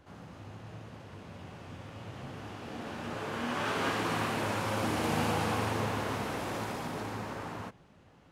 Traffic Avenue and Davenport
recorded on a Sony PCM D50
xy pattern
Avenue, Davenport